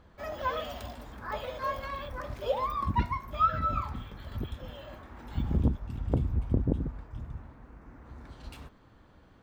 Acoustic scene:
residential area